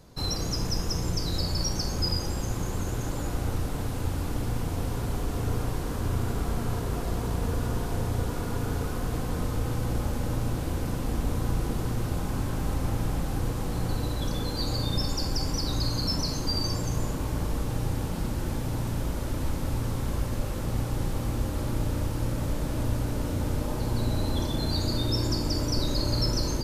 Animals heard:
Winter Wren